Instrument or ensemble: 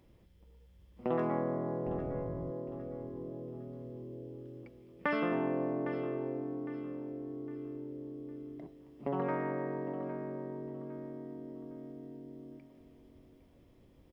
electric guitar